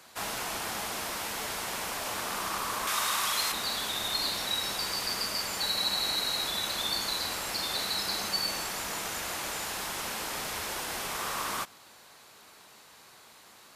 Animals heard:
Hairy Woodpecker, Winter Wren